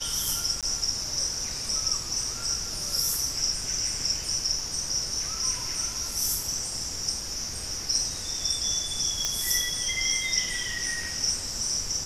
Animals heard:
Amazonian Grosbeak, Black-faced Antthrush, Buff-breasted Wren, Screaming Piha, Thrush-like Wren, White-throated Toucan